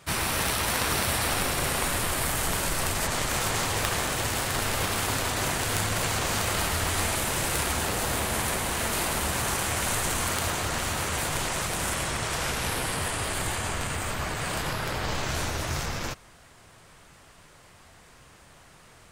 Road Flare Close Up Cars
fire, flare, burning